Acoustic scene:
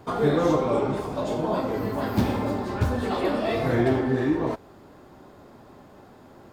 crowded indoor